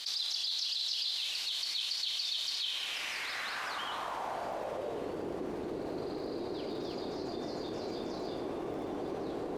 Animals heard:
Blue-headed Vireo, Chestnut-sided Warbler, Ovenbird, Pine Warbler